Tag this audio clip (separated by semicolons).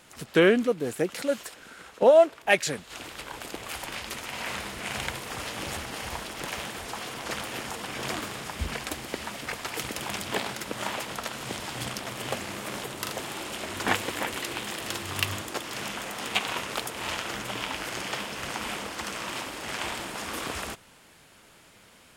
pedaling; bike; fieldrecording; MS